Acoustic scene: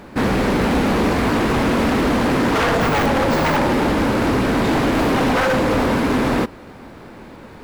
subway station